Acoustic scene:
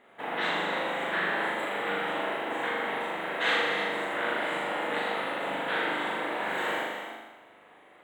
elevator